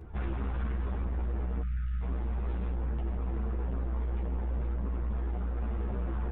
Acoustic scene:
bus